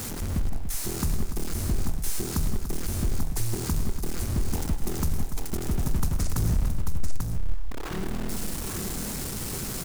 Made with multiple FM synthesisers